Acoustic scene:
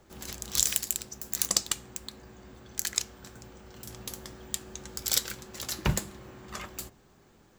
kitchen